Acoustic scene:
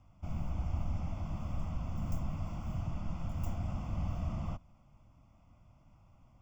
subway